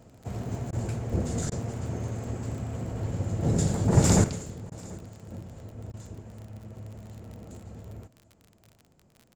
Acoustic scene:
bus